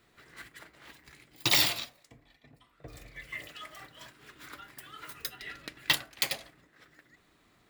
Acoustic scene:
kitchen